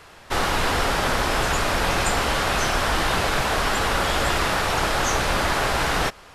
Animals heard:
Rufous-capped Warbler